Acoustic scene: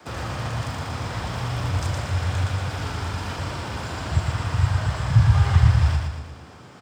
residential area